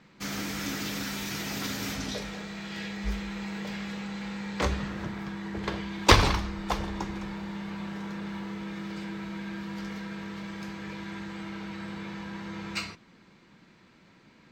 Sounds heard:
microwave, running water, window open close